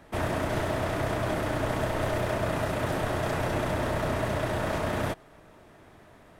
baza tiry1 310711
31.07.2011: about 11 pm. the international logistic company base in padborg. the first day of my ethnographic research on truck drivers culture. sounds of whirring trucks, some talks between truck drivers and sizzling of the electricity pylon in the bacground.
danemark, drone, electricity, field-recording, nihgt, noise, padborg, people, pylon, sizzle, truck, truck-drivers, voices, whirr, whirring